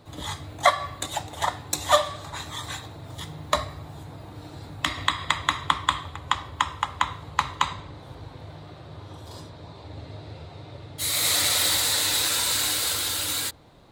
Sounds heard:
cutlery dishes